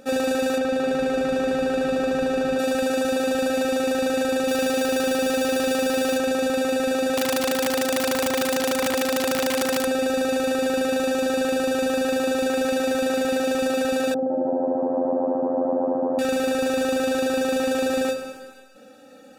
8 Bit Arp
A chiptune lead arp I made with GMS in FL Studio Mobile.
8-bit, Arp, game, analog, chiptune, synthesizer, lead, synth, retro